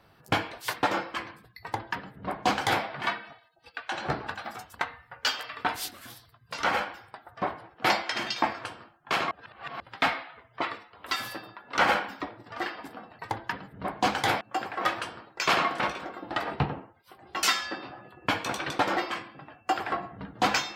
Weapons/Tools Taken off Rack
Sounds of weapons and tools layered to suggest several people gathering tools or weapons off a rack, or some kind of industrial activity.
hoe, Medieval, polearms, spear, Sword, Swords, tools